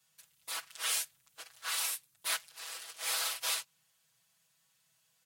Torka skor på matta
The sound of me wiping my shoes on a rug.
rug, shoes, wipe